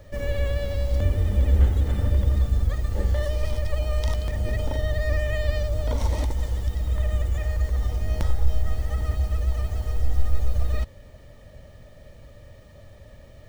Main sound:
mosquito